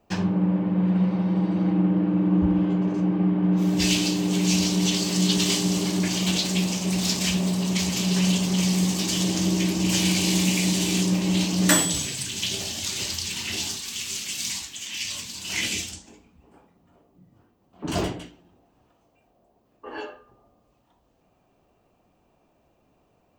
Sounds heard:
cutlery dishes, microwave, running water